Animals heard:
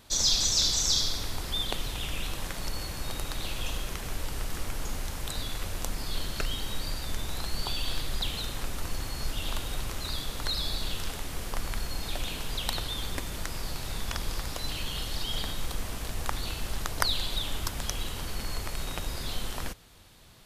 Black-capped Chickadee, Eastern Wood pewee, Ovenbird, Red-eyed Vireo